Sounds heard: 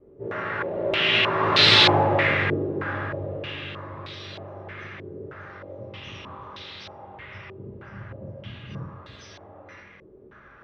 motorcycle, motor vehicle (road), vehicle